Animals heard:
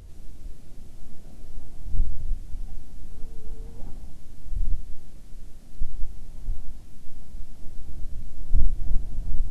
Hawaiian Petrel